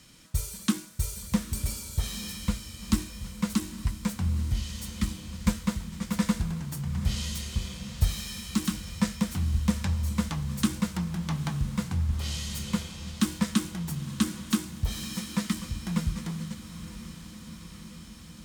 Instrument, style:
drum kit, neworleans